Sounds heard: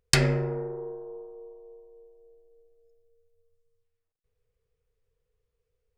drum, percussion, musical instrument, music